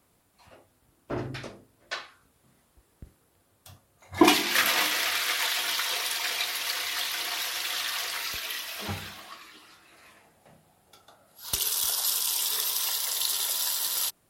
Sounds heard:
door open close, running water, toilet flushing